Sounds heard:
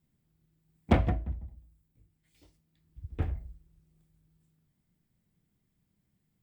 footsteps, wardrobe drawer open close